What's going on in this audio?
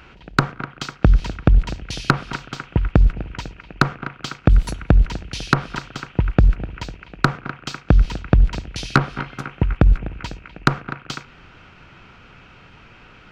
abstract-electrofunkbreakbeats 070bpm-rimshortrdub
this pack contain some electrofunk breakbeats sequenced with various drum machines, further processing in editor, tempo (labeled with the file-name) range from 70 to 178 bpm, (acidized wave files)
abstract, beat, breakbeats, chill, club, distorsion, dj, dontempo, downbeat, drum, drum-machine, electro, experiment, filter, funk, hard, heavy, hiphop, loop, percussion, phat, processed, producer, programmed, reverb, rhytyhm, slow, soundesign